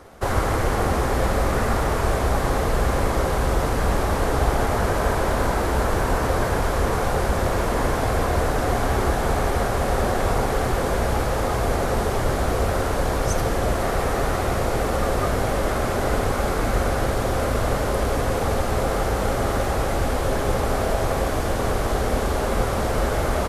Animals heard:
Wood Duck